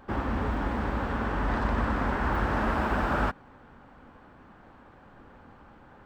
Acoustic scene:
street